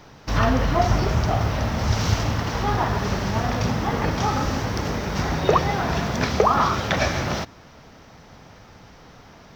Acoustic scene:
residential area